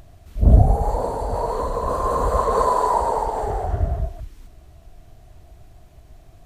wind breeze swoosh air gust